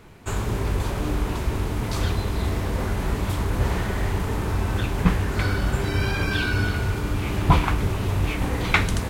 Suburban atmos. Wind through trees, bird calls and children in the distance